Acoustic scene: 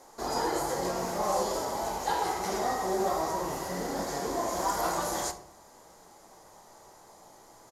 crowded indoor